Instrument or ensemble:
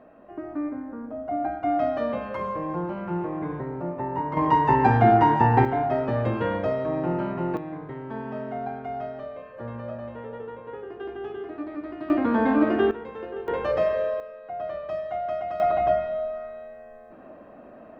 solo piano